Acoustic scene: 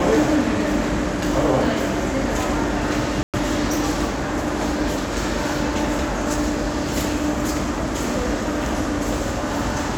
subway station